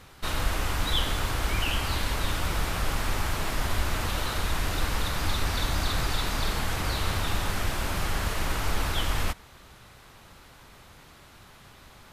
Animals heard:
Ovenbird, Red-eyed Vireo, Scarlet Tanager